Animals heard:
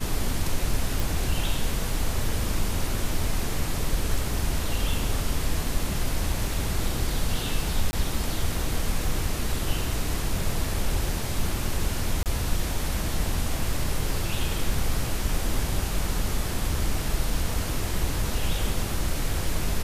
Ovenbird, Red-eyed Vireo